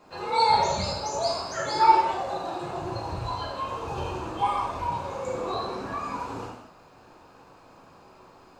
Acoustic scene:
park